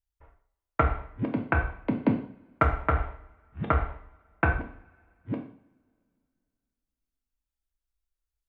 165 bpm - Broken Beat - Kick + reverse
This is a small Construction kit - Lightly processed for control and use ... It´s based on these Broken Beat Sounds and Trip Hop Flavour - and a bit Jazzy from the choosen instruments ... 165 bpm - The Drumsamples are from a Roality free Libary ...
Beat, Broken, Construction, Kick, reverse